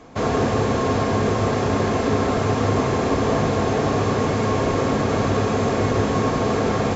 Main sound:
fan